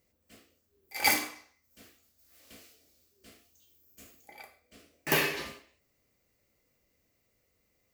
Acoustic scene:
restroom